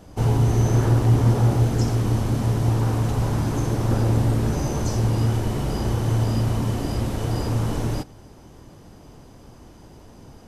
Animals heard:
Rufous-capped Warbler